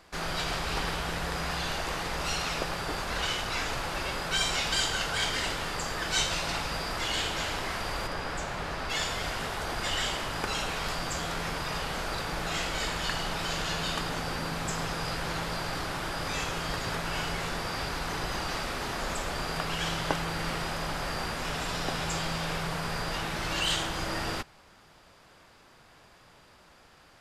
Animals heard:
Crimson-fronted Parakeet, Rufous-capped Warbler